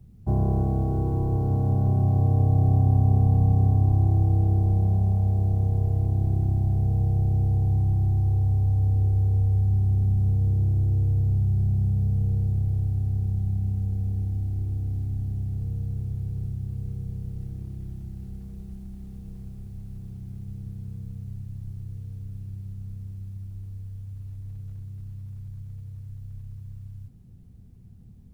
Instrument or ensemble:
grand piano